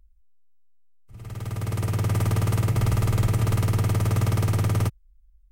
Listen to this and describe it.
Gilera Runner 2007 revs backfire cold idle processed more ambience
Base recording same as other gilera file, but this is with more ambience and deeper sound, this is roughly what you would hear standing close next to it.
gilera, two-stroke, runner